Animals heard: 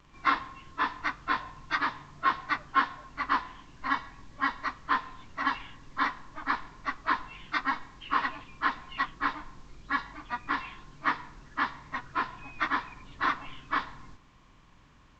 Erckel's Francolin, Warbling White-eye